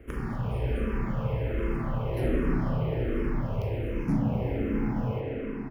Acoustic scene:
elevator